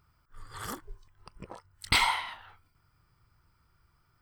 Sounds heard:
liquid